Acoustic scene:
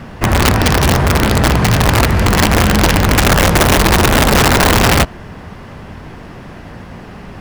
street